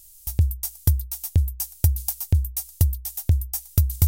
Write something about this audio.
part of kicks set
drum, electronica, kick, trance